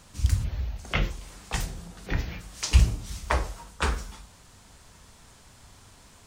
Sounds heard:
footsteps, window open close